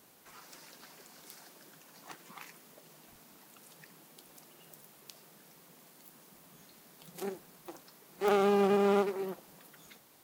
Recorded in Bielowieza Forest (Poland) with MKH50